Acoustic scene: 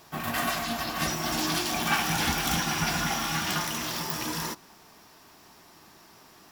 restroom